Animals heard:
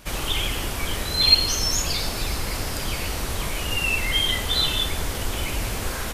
Hermit Thrush, Western Tanager